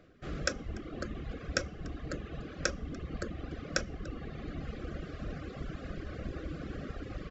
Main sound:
valve